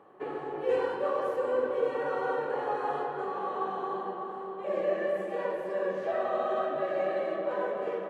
Church choir
A snippet of a Choir recording in a Reformal church. Vilnius, Lithuania.
Church, choir